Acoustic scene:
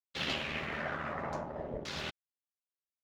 restroom